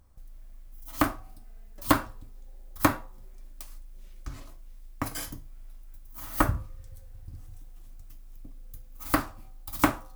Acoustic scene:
kitchen